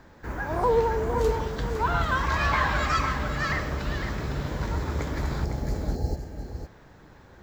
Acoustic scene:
park